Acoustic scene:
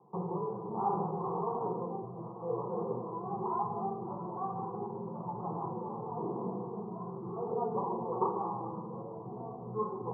restaurant